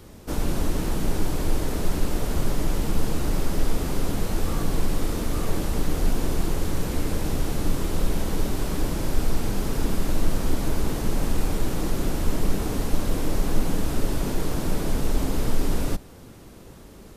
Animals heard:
American Crow